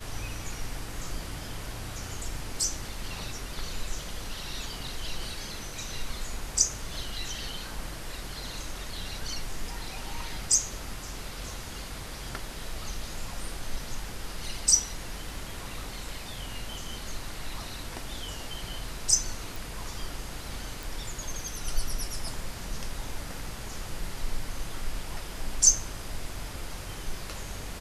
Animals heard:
Orange-fronted Parakeet, Rufous-capped Warbler, Rufous-tailed Hummingbird